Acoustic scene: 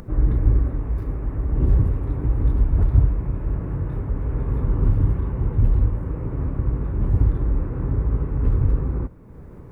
car